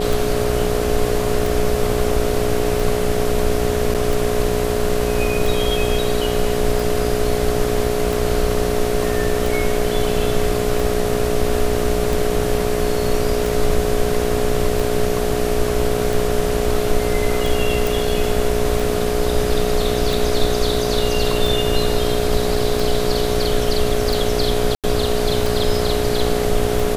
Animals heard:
Hermit Thrush, Ovenbird